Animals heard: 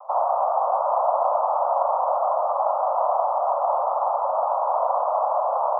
Tufted Titmouse